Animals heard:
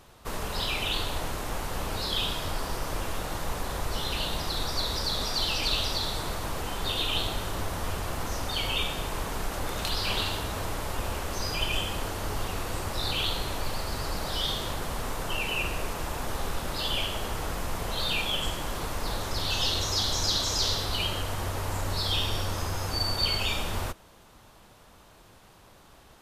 Black-throated Blue Warbler, Black-throated Green Warbler, Ovenbird, Red-eyed Vireo